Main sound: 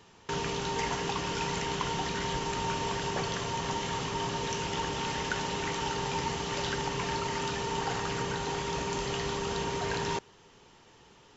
pump